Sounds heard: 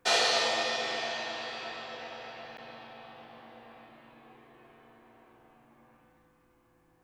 crash cymbal, cymbal, percussion, musical instrument, music